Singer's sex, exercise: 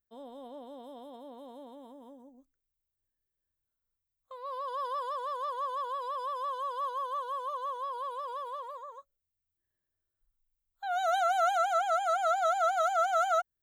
female, long tones